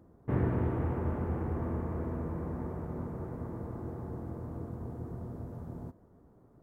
All 88 Final
Simultaneous sounding of all 88 piano keys at a constant velocity using Native Instrument's "The Grandeur".